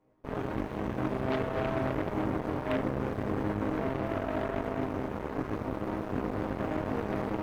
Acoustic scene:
subway